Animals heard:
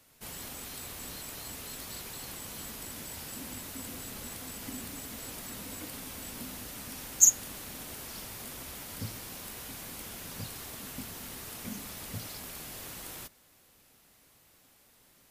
Speckle-fronted Weaver